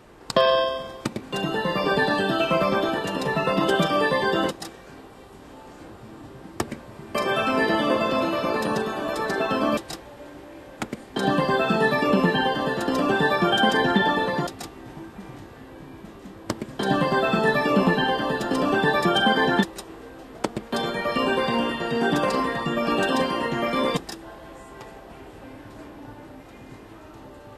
WOF slots5
Casino background noises, slot machine noises, clicking,